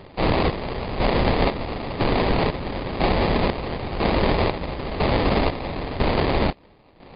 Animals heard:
Mountain Chickadee